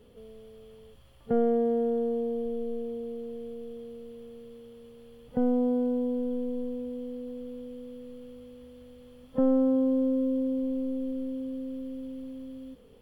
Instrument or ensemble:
electric guitar